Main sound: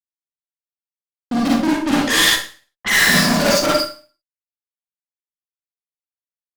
laughter